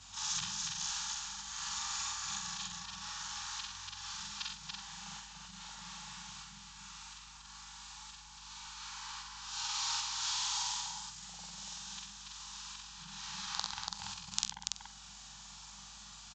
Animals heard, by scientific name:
Steropleurus brunnerii